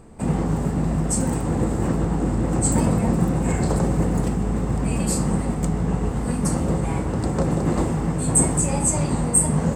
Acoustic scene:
subway